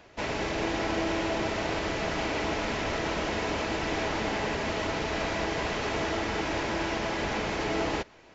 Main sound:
fan